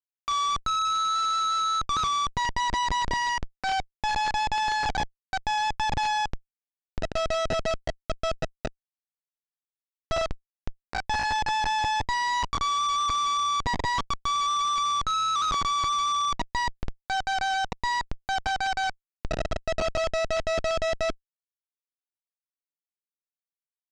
little E samplefile
This is a brief clip of one of my old flutes in the key of high E - and is WITHOUT REVERB. So far its the only raw file I have uploaded here in this way. I am also making available this same clip with reverb. It's a native american flute that I got two years ago, I always felt like it had kind of a 'cold' sound. I am not sure of the wood it is made from, but it is a high flute which means it plays one octave above a standard native american flute. Ironically, this is one of my favorite clips that I ever recorded for it,and the last one because I wanted to have a sound clip available for Ebay when I sold it. It has a new owner now though so this will be the only clip I make available for this flute.
happy, e, melody, native, high, tune, american, waltz, flute, raw